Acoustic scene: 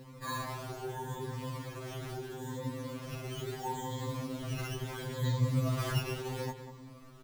residential area